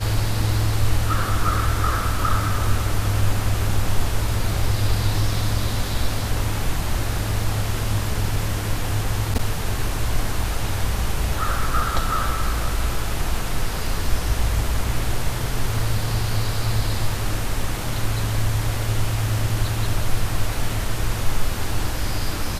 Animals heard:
American Crow, Black-throated Blue Warbler, Ovenbird, Pine Warbler